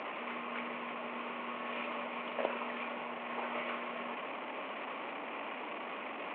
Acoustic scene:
restroom